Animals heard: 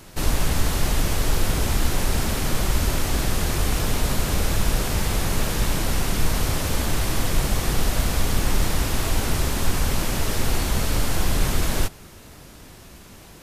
Black-throated Green Warbler